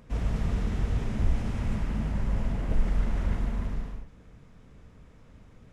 Sound of cars in the city.
Cars, Movement, Sound